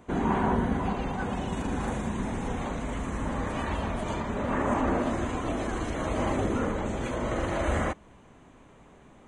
Gripen barrel wrole1
The SAAF Gripen performing a barrel role.
perform, wrole, hear-stopping, stunt